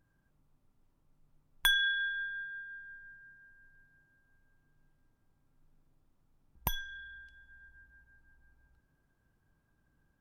Glass ding 2
Just a glass ding. Sounds like litte bell.
Microphone AT-2020
ding, bell, ringing, glass, jing